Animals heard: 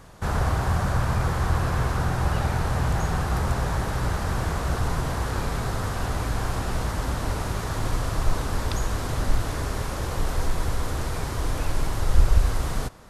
Northern Cardinal, unidentified bird